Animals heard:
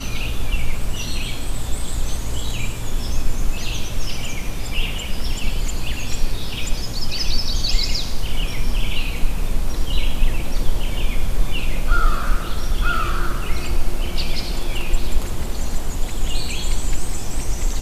American Crow, American Robin, Black-and-white Warbler, Blue Jay, Chestnut-sided Warbler, Hairy Woodpecker, Pine Warbler, Red-eyed Vireo